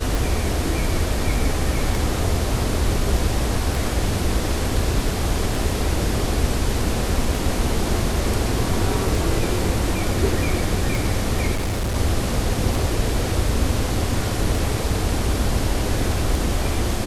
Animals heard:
Northern Cardinal